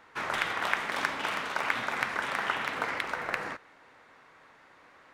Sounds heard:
applause, human group actions